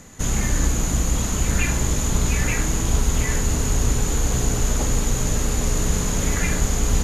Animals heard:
Long-tailed Manakin